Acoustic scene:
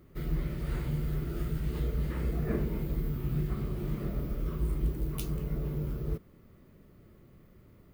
elevator